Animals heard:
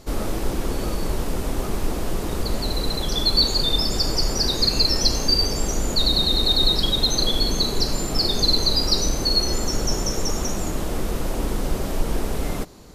American Crow, Black-throated Green Warbler, Hermit Thrush, Winter Wren